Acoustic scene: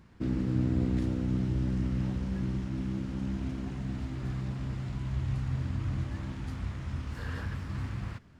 residential area